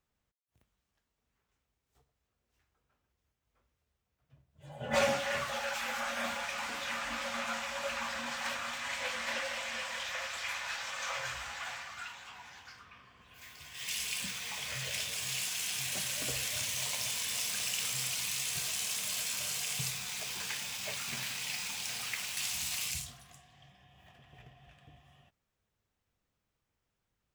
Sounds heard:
running water, toilet flushing